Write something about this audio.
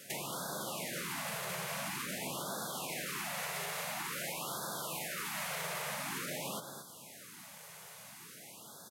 Clara Hose cleaning floor
Cleaning of floor with a hose.